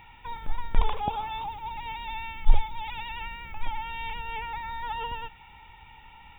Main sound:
mosquito